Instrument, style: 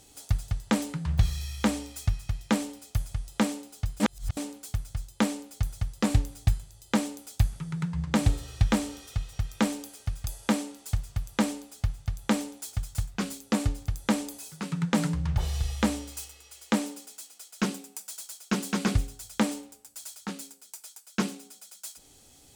drum kit, rock